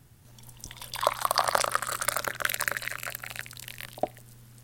Tea being poured into a mug